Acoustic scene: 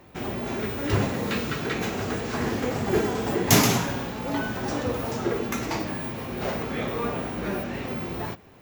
cafe